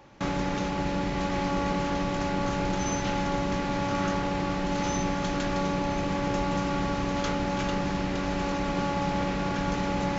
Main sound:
fan